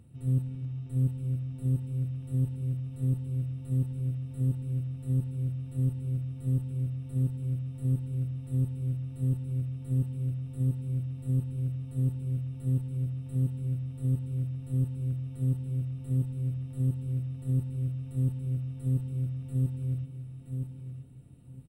Alarm sound 10
A futuristic alarm sound
Alarms, Bells, Electronic, Futuristic, Noise, Sci-Fi, Space, Whistles